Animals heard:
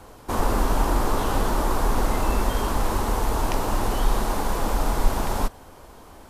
Hermit Thrush, Red-eyed Vireo